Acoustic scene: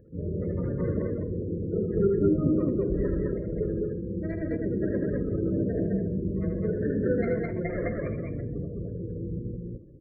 cafe